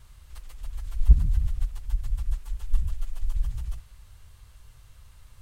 A rotating sprinkler from outside my bedroom window. This sound was recorded September 4th 2014 at Hume Lake Christian Camps in Hume, CA and has not been edited.
field, field-recording, spraying, sprinkler, water, yard